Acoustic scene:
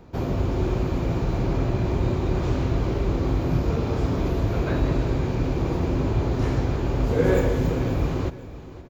subway station